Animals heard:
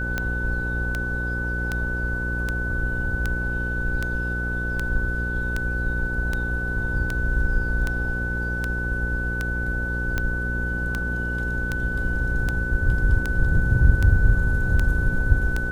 Red-winged Blackbird